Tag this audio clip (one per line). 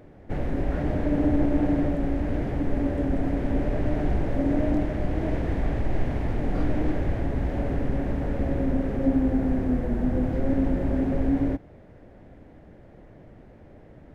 field-recording
nature
storm
gale
night
wind
scary